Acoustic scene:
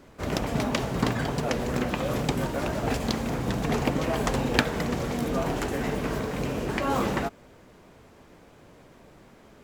subway station